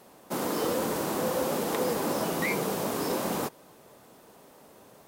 Bullfinch Calls in UK
Bullfinch flock calling at edge of coniferous woodland in Somerset, UK. Recorded on a Sennheiser Microphone.
chirp, wildtrack, song, bullfinch, coniferous, nature, wildlife, calls, uk, europe, bird, atmos, finch, woodland, icuttv, england